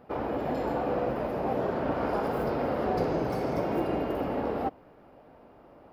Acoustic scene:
crowded indoor